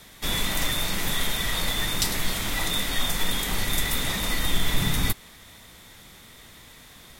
A strong thunder storm passes over the island of Bermuda in the Atlantic Ocean at 4:00am. Ten thunderbolts of varying intensity can be heard against a backdrop of falling rain and singing treefrogs. Useful for tropical sounding rain storm.
deluge, downpour, field-recording, lightning, nature, rain, rain-storm, storm, thor, thunder, thunder-storm, thunderstorm, tree-frogs, tree-frogs-singing, tropical, tropical-thunder, tropical-thunder-storm, weather